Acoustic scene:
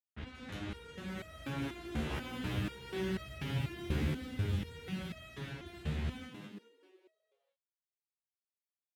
residential area